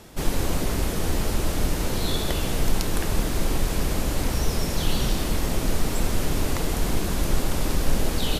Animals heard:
Blue-headed Vireo, Brown Creeper